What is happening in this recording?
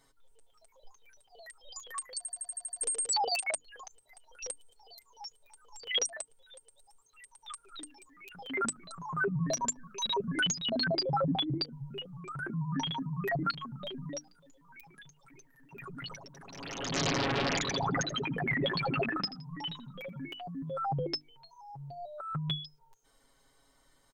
Using modules through Analog Heat.